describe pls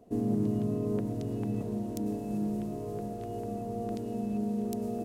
Mist rises from the imaginary shores of the electric piano.
ambient, glitch, rhodes